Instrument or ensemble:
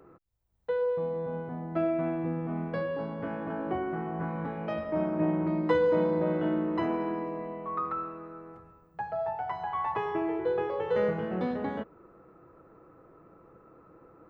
solo piano